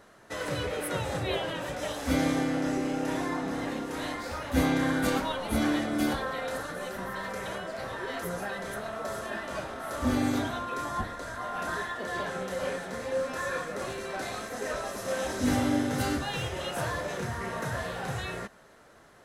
Local bar in sweden with some music and people talking,and after a while alittle soundcheck.